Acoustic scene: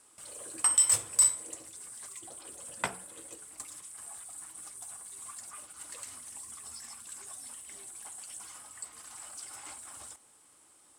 kitchen